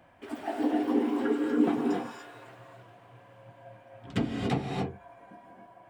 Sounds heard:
door open close, toilet flushing